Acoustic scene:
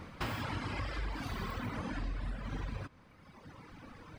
street